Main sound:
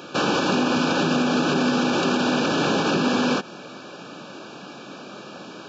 slide rail